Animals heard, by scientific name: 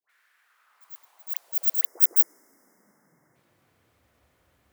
Odontura stenoxypha